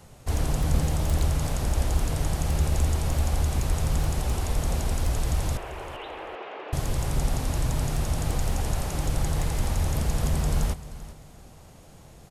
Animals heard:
Red-eyed Vireo